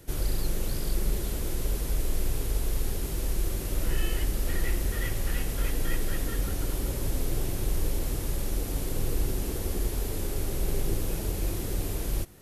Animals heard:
Erckel's Francolin, Eurasian Skylark